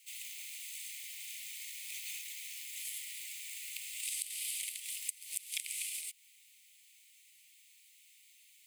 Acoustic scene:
car